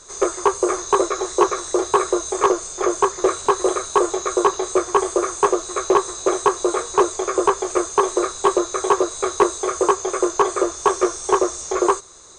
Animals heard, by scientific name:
Boana faber